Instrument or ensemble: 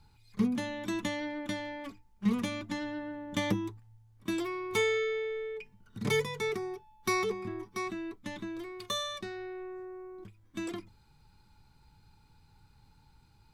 acoustic guitar